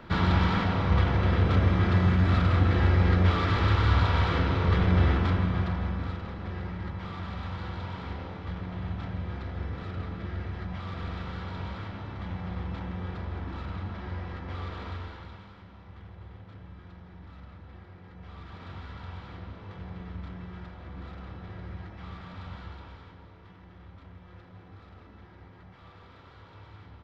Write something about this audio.
stamp loop2 by Lisa Hammer
This is a great soundscape for a horror film or post-apocalypse scene. I recorded a stamp machine at the post office then added layers of creepy drones. The listener is meant to be put on edge from the grating sounds, but some people might find that it puts them into a trance.
horror, macabre, spectre, phantom, sinister, terrifying, suspense, Gothic, fear, haunted, spooky, ominous, shady, drone, dramatic, scary, frightful, terror, soundtrack, thrill, imminent, soundscape, dark, creepy, drama, anxious, film, phantasm, deep